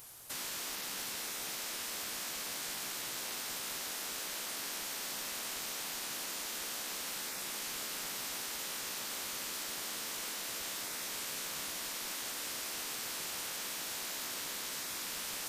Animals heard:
Great Crested Flycatcher